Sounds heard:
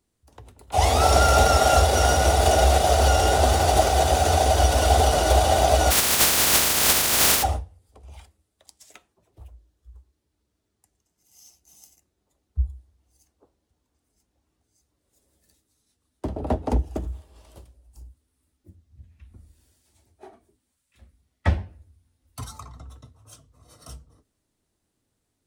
coffee machine